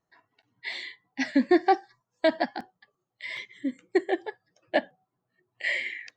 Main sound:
laughter